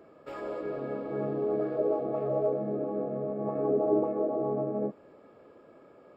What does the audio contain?
space hit
pad, space